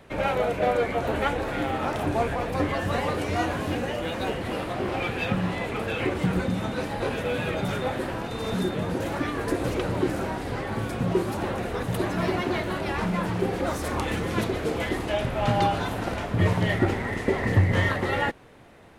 paro salud confusam 03 - tambores y carabineros
Unos carabineros se organizan por radio mientras suenan los ultimos tambores, en esquina mc iver con monjitas
crowd, people, gente, protesta, chile, policia, nacional, calle, ministerio, pacos, confusam, protest, street, salud, santiago, strike, paro, cops, carabineros